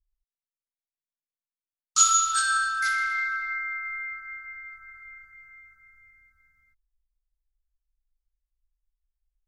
Bright Glockenspiel sound played in a single arpeggio
Glockenspiel, Bells, bright